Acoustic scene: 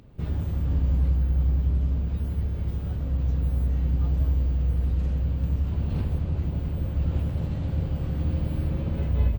bus